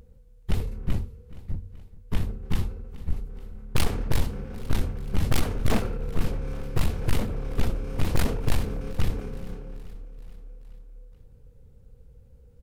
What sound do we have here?
Stuck a ZoomZH1 in an oven, slowly opened and closed it and then closed it and hit it several times. Denoised with iZotope RX.